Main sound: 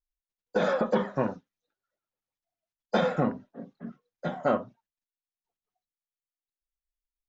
cough